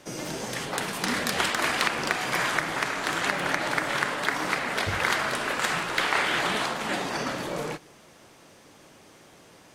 Soundscape. Mix recording of unveiling a new product. Applause, background chat and plenty of cameras clicking. No speech included but you can add some yourself by editing this recording.
I have used these sounds: